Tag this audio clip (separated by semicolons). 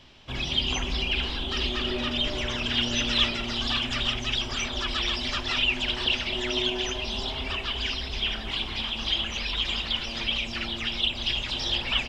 ambience; apino; car; fieldrecording; Kaszuby; noise; plane; Poland; rural; street; sunday; village